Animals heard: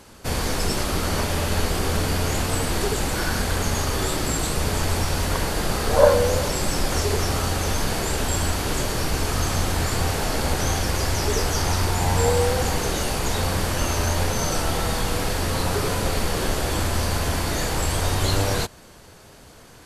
Andean Motmot